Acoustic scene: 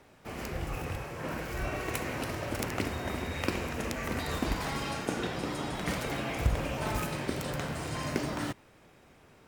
subway station